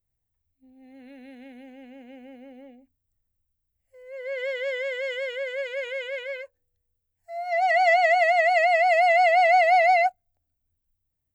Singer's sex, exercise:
female, long tones